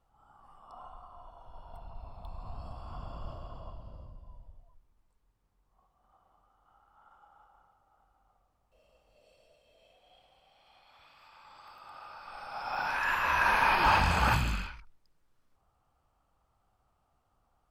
Ghost Breath
Some horror sounds I recorded.
Thanks very much. I hope you can make use of these :)
breathing, creepy, creepy-breathing, disturbing, evil, ghost, ghost-breathing, ghostly, ghostly-breathing, haunting, horror, scary, scary-breathing